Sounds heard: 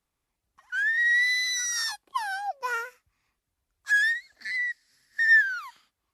singing, human voice